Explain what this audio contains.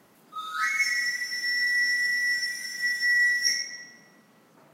the whistle used by itinerant knife sharpeners in Seville (I use the plural, but wonder if there is just this one left...)
city, field-recording, south-spain, streetnoise, whistling